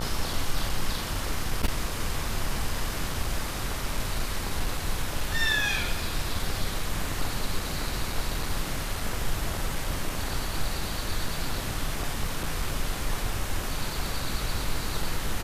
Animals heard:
Blue Jay, Dark-eyed Junco, Ovenbird